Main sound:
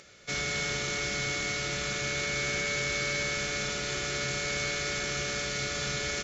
pump